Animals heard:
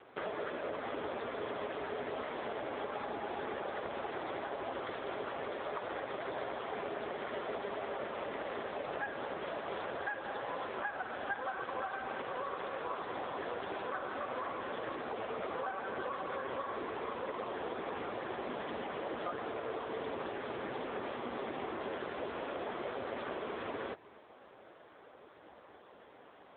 Canada Goose